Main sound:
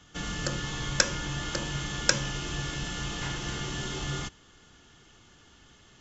valve